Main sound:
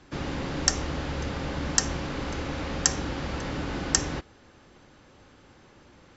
valve